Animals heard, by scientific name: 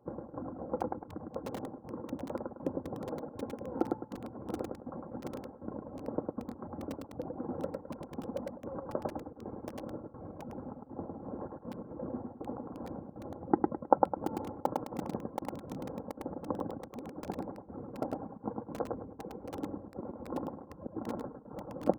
Physalaemus marmoratus